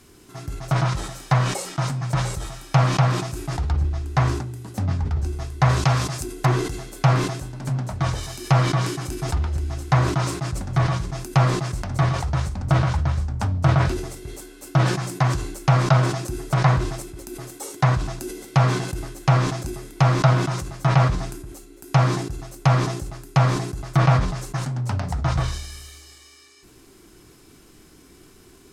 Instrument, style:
drum kit, latin